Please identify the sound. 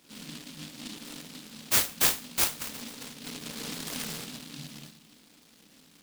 Barking Squirrel in the City
A very chatty squirrel in my backyard (apartment building backyard, surrounded by other buildings, cement ground, nearby street) in Los Angeles is trying to warn me and my cat to stay away from him.
He chirps, barks, shakes his tail at us and about half way through the recording does some angry threatening barks (after I dropped something... I cut that out).